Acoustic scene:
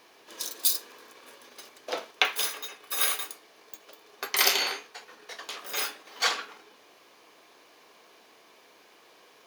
kitchen